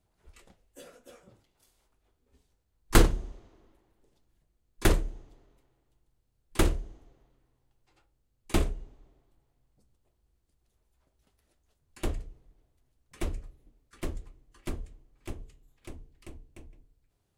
Metallic door open close.
door, hit